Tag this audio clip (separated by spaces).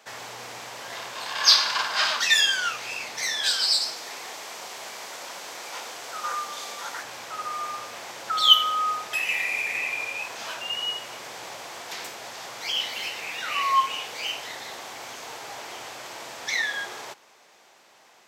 aviary bird birds exotic field-recording parrot tropical zoo